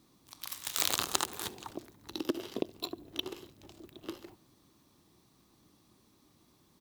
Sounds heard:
chewing and mastication